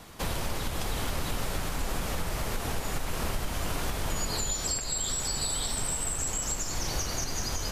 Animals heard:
Blackburnian Warbler, Common Yellowthroat, Golden-crowned Kinglet, Ovenbird